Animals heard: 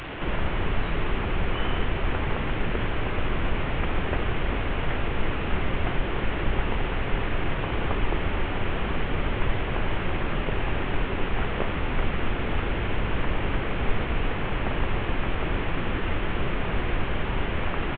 Black-throated Green Warbler, Blue-headed Vireo, Unknown